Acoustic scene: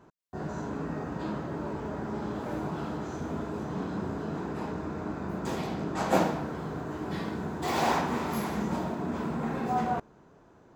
restaurant